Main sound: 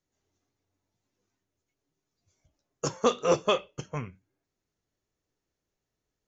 cough